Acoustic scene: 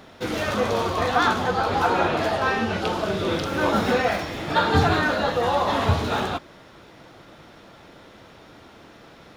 crowded indoor